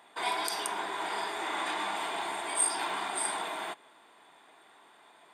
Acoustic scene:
subway